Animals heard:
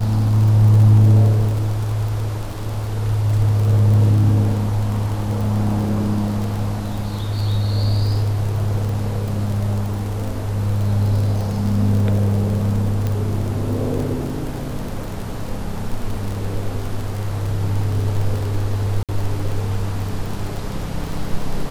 Black-throated Blue Warbler, Chestnut-sided Warbler